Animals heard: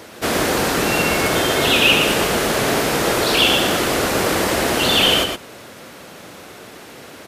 Hermit Thrush, Red-eyed Vireo